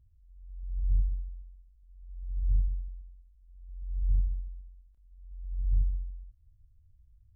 A low bassy throb created using Audacity. I initially used the 'Risset drum' creator. Then randomly altered pitch and speed, increased the bass, then copied and pasted repeats.